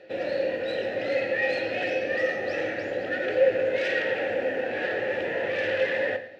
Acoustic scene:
park